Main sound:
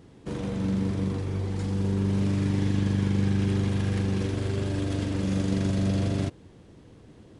lawn mower